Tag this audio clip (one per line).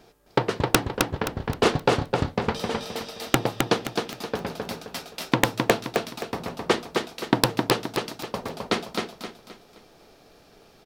shark
jazz
manikin
london
samples
producer
space
free
ace
time
drum
robot